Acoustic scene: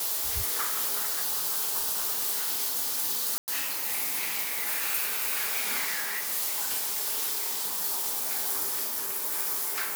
restroom